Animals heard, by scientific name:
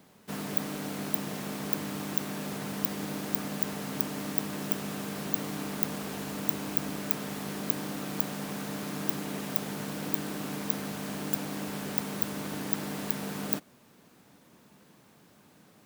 Cyrtaspis scutata